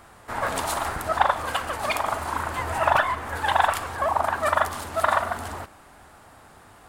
This is a group of male turkeys fighting. There are a variety of different sounds produced by the birds. I could not get the wind noise out of the recording. This was recorded using the built-in stereo mics on a Zoom H4n Pro Handy Recorder.